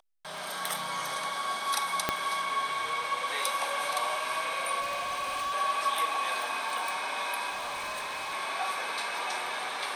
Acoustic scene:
subway